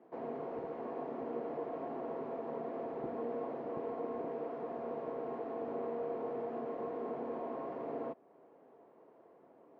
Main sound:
fan